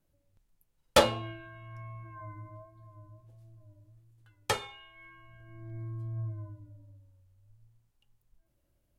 Bell Water Doppler
Hit a pot and put it in water, tone is shifting
ping, swipe, bong, bell-set, water, impact, bell-tone, tone, shift, hit, dong, bell, ding, ring, doppler